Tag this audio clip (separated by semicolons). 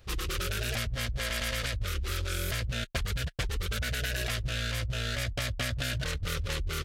music; melody; 8-bit; video; samples; hit; synth; synthesizer; chords; drums; sounds; game; drum; loop; awesome; sample; loops; digital